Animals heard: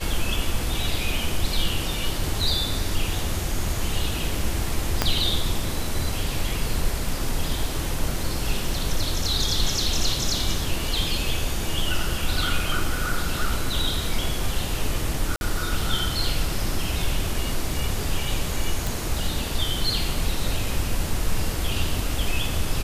American Crow, Black-throated Green Warbler, Blue-headed Vireo, Ovenbird, Red-breasted Nuthatch, Red-eyed Vireo